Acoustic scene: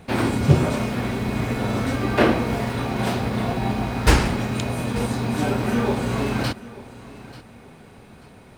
crowded indoor